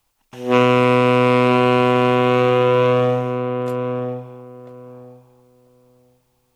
Sax Tenor - B2 - bad-attack bad-timbre bad-richness
Part of the Good-sounds dataset of monophonic instrumental sounds.
instrument::sax_tenor
note::B
octave::2
midi note::35
good-sounds-id::5239
Intentionally played as an example of bad-attack bad-timbre bad-richness